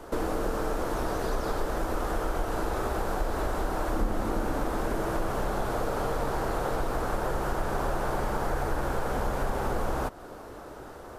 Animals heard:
Chestnut-sided Warbler